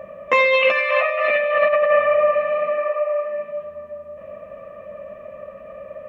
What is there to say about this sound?
A solo guitar sample recorded directly into a laptop using a Fender Stratocaster guitar with delay, reverb, and chorus effects. It is taken from a long solo I recorded for another project which was then cut into smaller parts and rearranged.